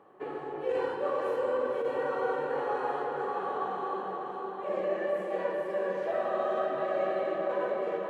Church choir
A snippet of a Choir recording in a Reformal church. Vilnius, Lithuania.
Church, choir